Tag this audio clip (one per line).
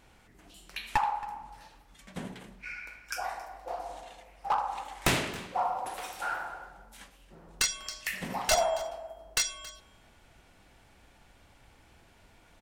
Mine
mining
digging
dig